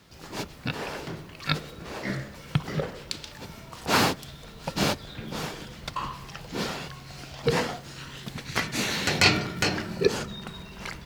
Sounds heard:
livestock and farm animals and working animals, animal